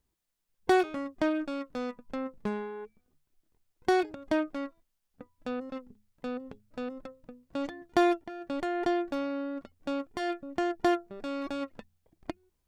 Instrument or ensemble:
acoustic guitar